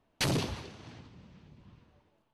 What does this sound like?
M67 Fragmentation Grenade Explosion 3
Specific details can be red in the metadata of the file.